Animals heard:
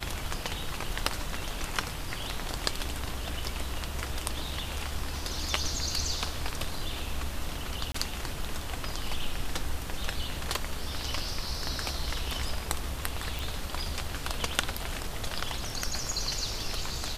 Chestnut-sided Warbler, Red-eyed Vireo